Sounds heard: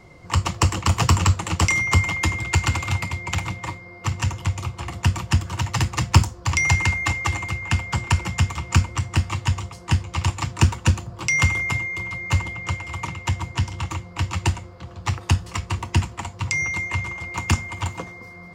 keyboard typing, phone ringing